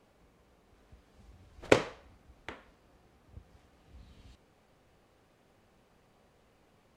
A hat being thrown the floor
floor, hat, impact